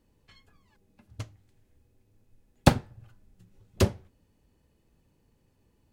A sound of a door of a locker in the kitchen.